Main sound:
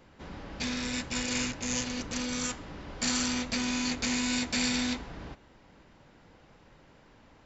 slide rail